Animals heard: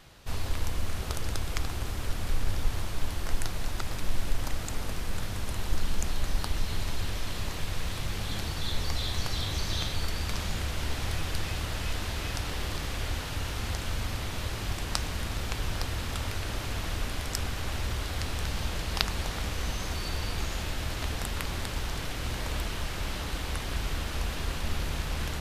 Black-throated Green Warbler, Ovenbird, Red-breasted Nuthatch